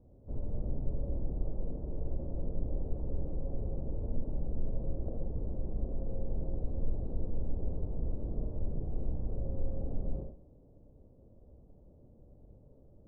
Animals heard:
Eastern Wood pewee, Red-eyed Vireo, Winter Wren